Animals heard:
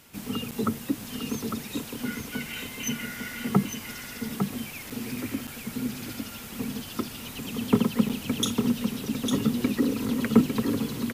Fischer's Lovebird